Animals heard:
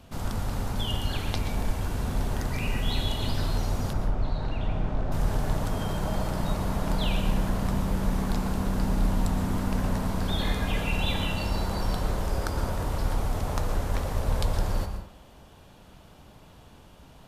Blue-headed Vireo, Hermit Thrush, Swainson's Thrush